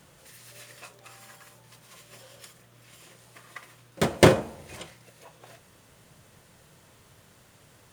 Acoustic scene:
kitchen